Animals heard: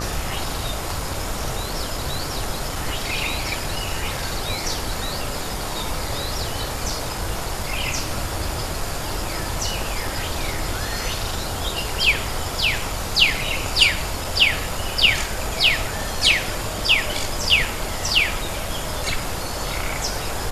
Black-backed Puffback